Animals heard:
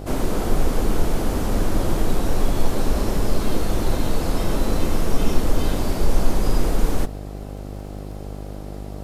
Red-breasted Nuthatch, Winter Wren